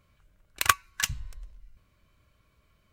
This is Folley made by a stapler to represent a gun loading.